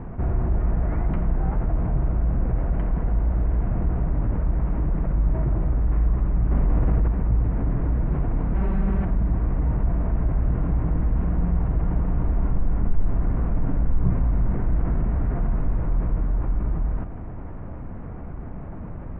0383 Ambience Olympic Park
Bicycle, ambulance, police, footsteps, voices birds at Olympic Park.
20120723
ambulance, bicycle, birds, field-recording, horn, korea, police, seoul